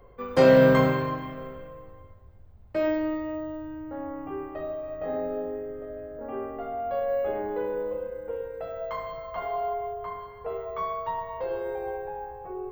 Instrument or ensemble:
solo piano